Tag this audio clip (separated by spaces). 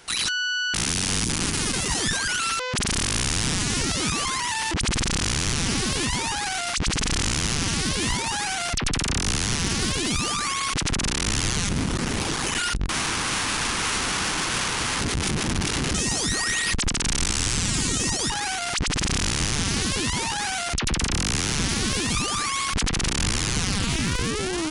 weird interesting bent fun synthesizer spacy circut